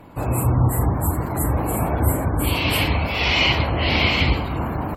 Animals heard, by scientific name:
Yoyetta celis